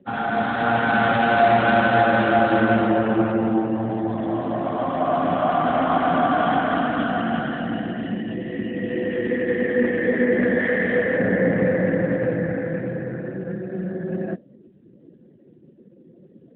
Ghost Voices
Ghost, Strange